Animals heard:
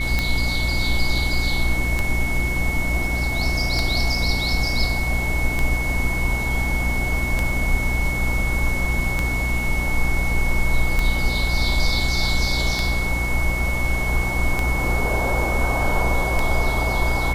Common Yellowthroat, Ovenbird